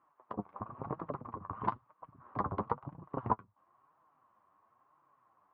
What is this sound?
This is the sound of book pages being flipped